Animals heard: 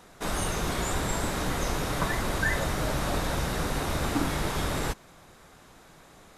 Steely-vented Hummingbird